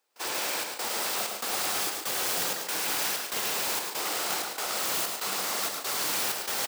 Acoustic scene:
park